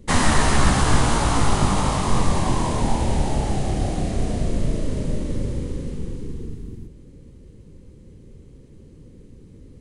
PINK NOISE DOWNSWEEP 01
A blast of pink noise with an extreme phasing effect leading to flanging.
down, falling, pitch, sweep, phase